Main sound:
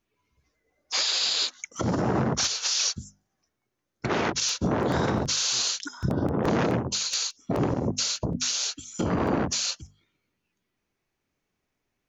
sneeze